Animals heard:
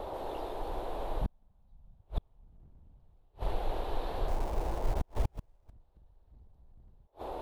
Hawaii Amakihi